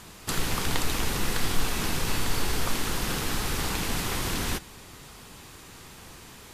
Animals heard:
Black-throated Green Warbler